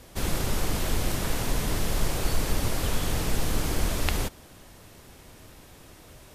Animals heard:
Blue-headed Vireo